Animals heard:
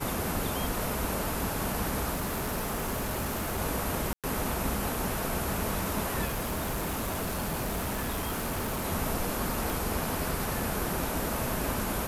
Clark's Nutcracker, Rock Wren, White-crowned Sparrow